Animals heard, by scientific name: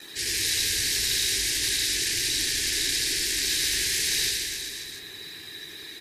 Eumodicogryllus bordigalensis